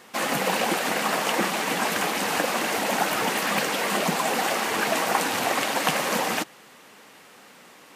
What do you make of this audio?
iPhone recorded. A beautiful stream in a red rock canyon in the Canaan Mountain Wilderness of Southern Utah.